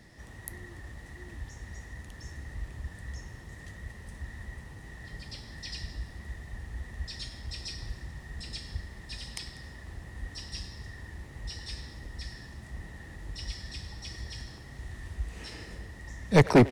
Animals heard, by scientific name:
Oecanthus fultoni